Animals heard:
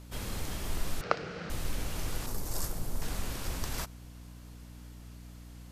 Hermit Thrush